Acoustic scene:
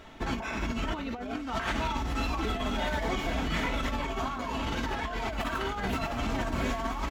restaurant